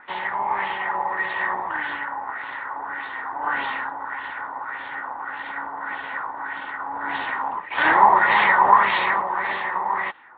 The blender's noise while I prepare my breakfast.
Kitchen, Blender, Harsh